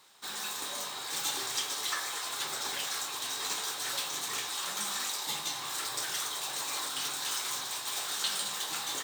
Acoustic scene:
restroom